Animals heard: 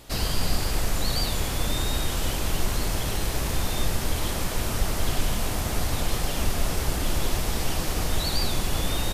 Black-capped Chickadee, Eastern Wood pewee, Red-eyed Vireo